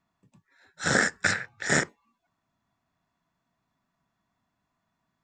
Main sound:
throat clearing